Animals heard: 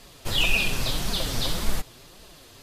American Robin, Ovenbird, White-breasted Nuthatch